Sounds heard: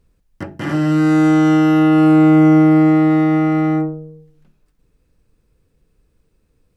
bowed string instrument, musical instrument, music